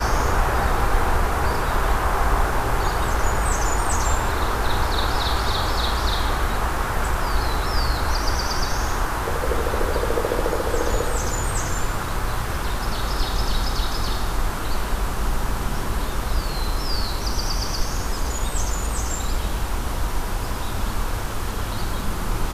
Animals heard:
Black-throated Blue Warbler, Blackburnian Warbler, Ovenbird, Red-eyed Vireo